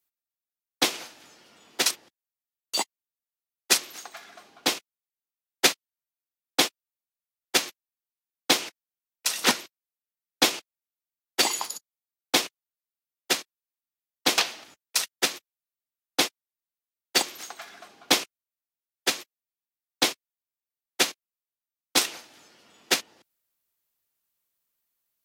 Loop at 125 beats per minute of electronic samples that can be used as snare drum. Each sound in the pattern is slightly different from the others.